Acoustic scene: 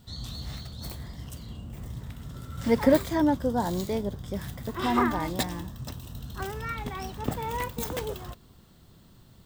park